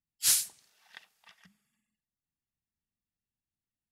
A bottle of coke being opened.